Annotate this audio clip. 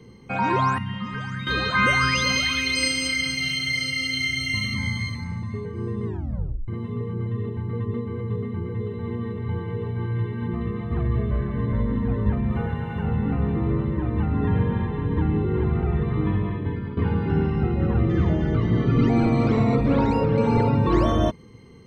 Soundscape Fairy 02
atmospheric, synth, fairytale